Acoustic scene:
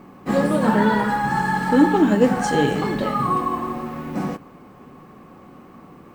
cafe